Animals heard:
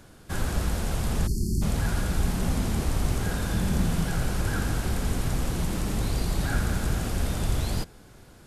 American Crow, Eastern Phoebe